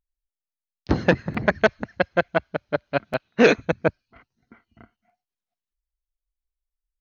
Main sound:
laughter